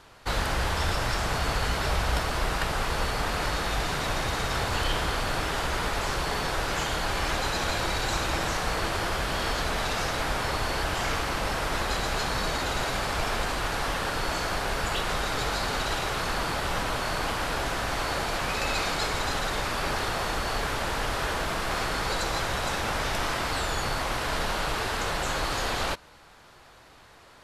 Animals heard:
Rose-throated Becard